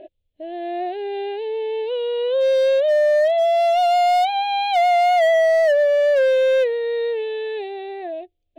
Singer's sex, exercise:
female, scales